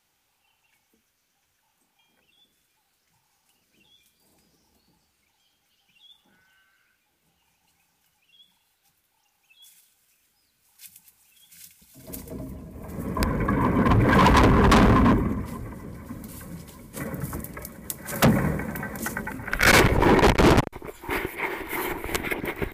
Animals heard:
White-browed Robin-Chat